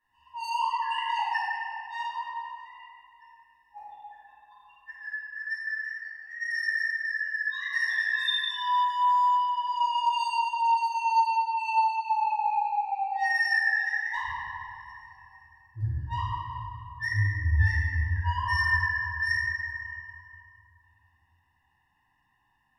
Sine waves with echo on Kaoss Pad made to sound like whales.
Kaoss, Sine, Whalesong